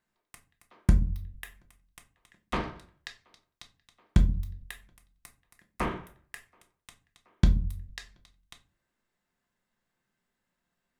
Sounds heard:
drum kit, percussion, musical instrument, music